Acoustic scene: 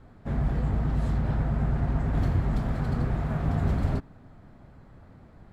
bus